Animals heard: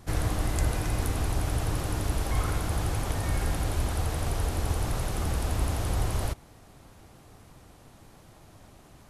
Red-bellied Woodpecker